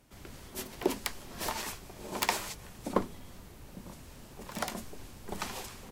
wood 02b socks shuffle
Shuffling on a wooden floor: socks. Recorded with a ZOOM H2 in a basement of a house: a large wooden table placed on a carpet over concrete. Normalized with Audacity.